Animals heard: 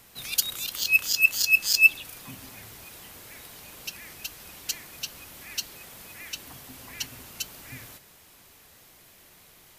Pygmy Batis